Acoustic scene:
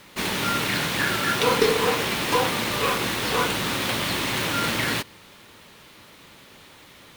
park